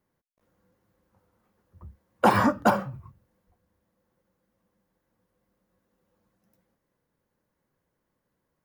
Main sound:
cough